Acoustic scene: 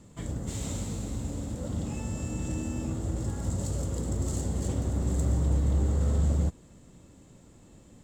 bus